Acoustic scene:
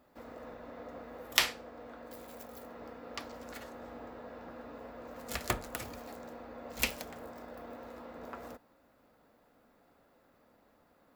kitchen